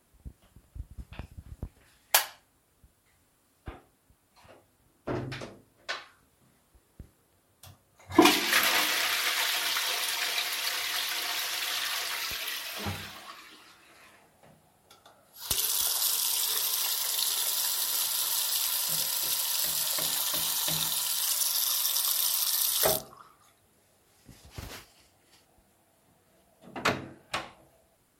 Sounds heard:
door open close, light switch, running water, toilet flushing